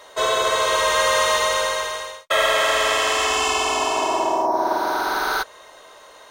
A shuffled and heavily processed sample from the spectrum synth room in Metasynth. There is a large amount of resonance and it is slowed down, but you can still tell it is made from a female voice. The original input was myself singing part of the song Hello by Dragonette.
resonance, creepy, female-voice, metasynth, shimmer, voice-sample, processed-voice, slow, voice, dragonette